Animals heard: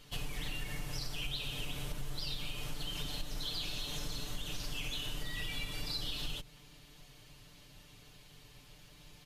Hermit Thrush, Ovenbird, Red-eyed Vireo, Wood Thrush